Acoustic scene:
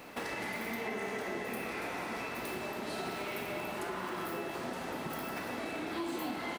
subway station